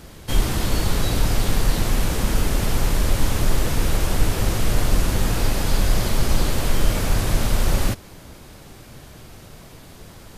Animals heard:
Hermit Thrush, Ovenbird